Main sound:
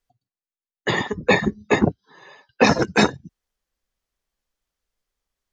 cough